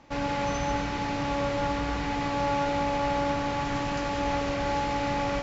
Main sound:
fan